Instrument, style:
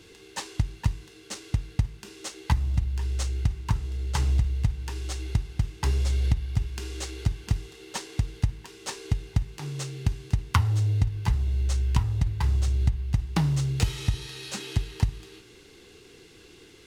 drum kit, latin